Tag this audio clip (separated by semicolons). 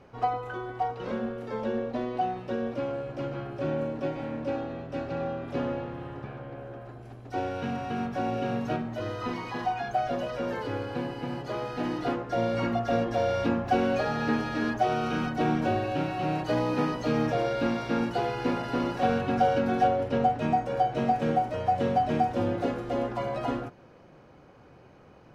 1906; antique; arcade; coin-operated; earthquake; field-recording; fire; Fishmans; game; historic; keys; machine; marvel; Mecanique; mechanical; Musee; museum; music-box; old; old-time; orchestrion; piano; player; player-piano; San-Francisco; survivor; Sutro; upright-grand; vintage; Wharf